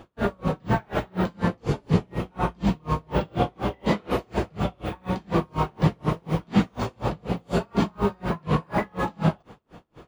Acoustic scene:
cafe